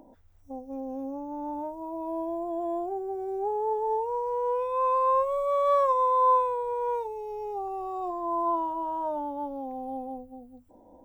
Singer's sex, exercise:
male, scales